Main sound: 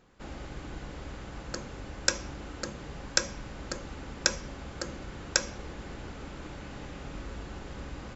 valve